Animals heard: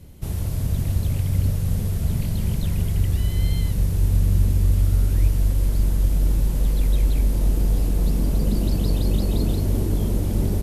Eurasian Skylark, Hawaii Amakihi